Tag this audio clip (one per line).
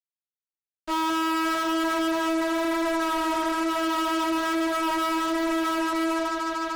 E4
good-sounds
neumann-U87
single-note
trumpet